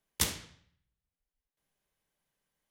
Studio B Far
Impulse response of Studio B at Middle Tennessee State University. There are 4 impulses of this room in this pack, with various microphone positions for alternate directional cues.
Impulse, Reverb, Response, Room, Ambience, IR